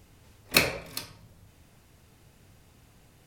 Sound of chain operated light switch turning on and off.